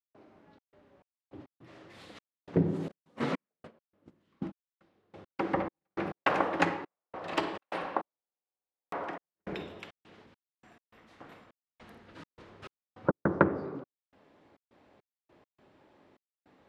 Opening, closing, knocking and locking the door. Recorded with Zoom H1 build-in stereo mic.
close, knock, lock, open, stereo